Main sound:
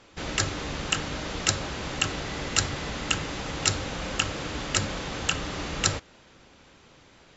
valve